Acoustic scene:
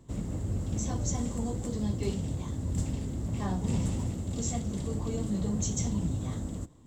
bus